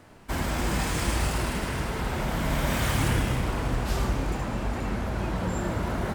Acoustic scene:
street